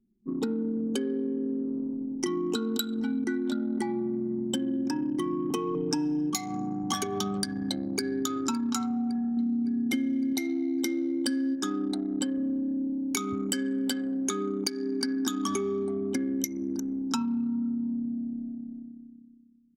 kalimba pensive
Kalimba original from Rocktopus (79881) - lovely simple pensive feel. I took the original and intercut it to make a more continual feel.
pensive, kalimba